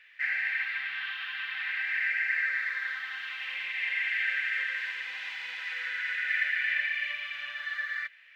Sweeping Synth
Slowly playing a christian hymn, I think in English it is "At the cross"
calm, hymn, stereo